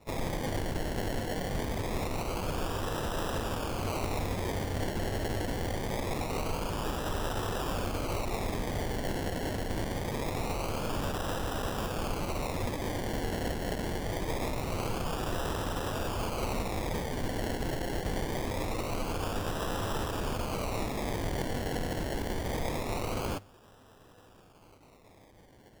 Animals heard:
Hawaii Amakihi